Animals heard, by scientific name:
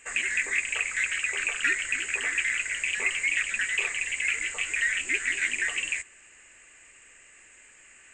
Boana bischoffi, Boana faber, Leptodactylus latrans, Sphaenorhynchus surdus